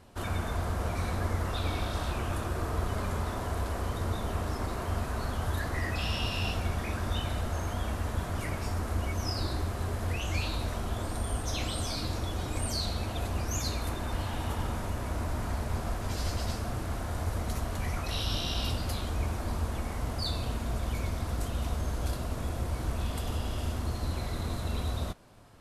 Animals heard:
European Starling, Gray Catbird, Red-winged Blackbird, unidentified bird